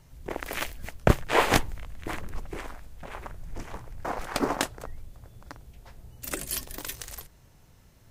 Icy Water - Cracking and Break through
This is a clip of me walking outside on a layer of ice. Underneath is water. When I step it sounds as if the ice will give, towards.
1:10 it makes crack and splash sounds/
1:50 I actually break through the ice and splash into some water.